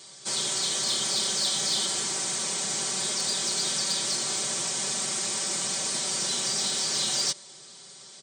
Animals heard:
Ovenbird